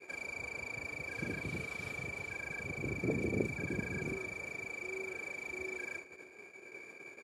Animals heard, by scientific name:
Oecanthus californicus